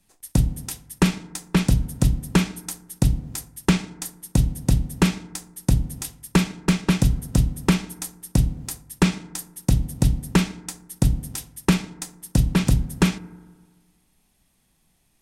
downtempo or hip-hop drum loop. Drum loop created by me, Number at end indicates tempo
downtempo, loop, hip-hop, drumloop, beat, drum